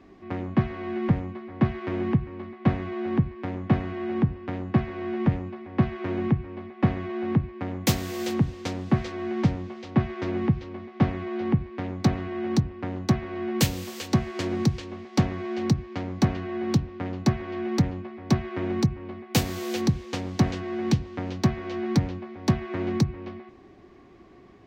vox and bells . Electronic loop.
Synths:Ableton live,Silenth1,Kontakt,reason.
garbage, rhythmic, cleaner, house, Electronic, quantized, track, bells, music, groovy, original, loop, vox